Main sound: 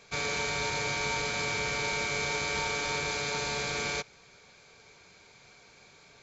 pump